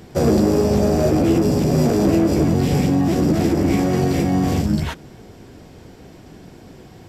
Mouth Voice Synth Techno Music Loop 200616 0008 01
Mouth Voice Synth Techno Music Loop
I transformed the sound of my voice and added effects, then mastered it.
Recorded Tascam DR-05X
Edited: Adobe + FXs + Mastered
Dance, rythm, House, Bass, Synth, EDM, Techno, Loop, electronic, Music